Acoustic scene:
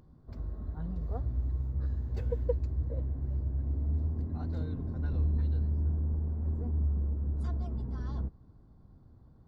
car